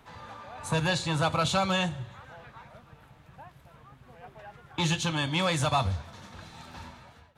111014 majstertrak before
the First Majster Trak - race of tractors in Wola Jablonska village (Polad). The event was organized by Pokochaj Wieś Association.
Recorder: marantz pmd661 mkii + shure vp88
race, quad, tractor, rural, village, Jab, Wielkopolska, crowd, ska, o, voices, machine, Wola, Poland, people, noise, ethnography, fieldrecording